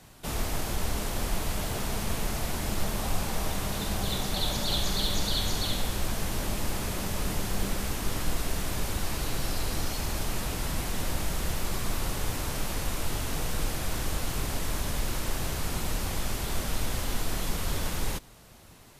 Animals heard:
Black-throated Blue Warbler, Ovenbird